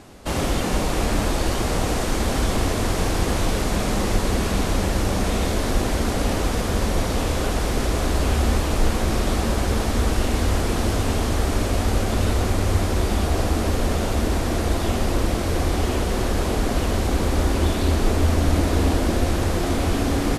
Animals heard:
unidentified bird